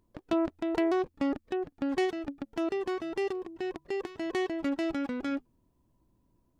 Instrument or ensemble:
acoustic guitar